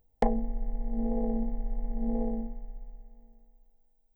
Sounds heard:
keyboard (musical), musical instrument, music